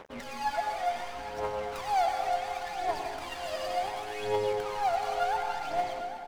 Carnatic varnam by Sreevidya in Abhogi raaga
Varnam is a compositional form of Carnatic music, rich in melodic nuances. This is a recording of a varnam, titled Evvari Bodhana Vini, composed by Patnam Subramania Iyer in Abhogi raaga, set to Adi taala. It is sung by Sreevidya, a young Carnatic vocalist from Chennai, India.
carnatic, carnatic-varnam-dataset, compmusic, iit-madras, music, varnam